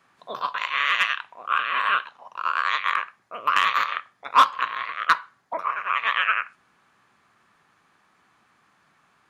sound I made with my voice
Gollum, retch, vocal, voice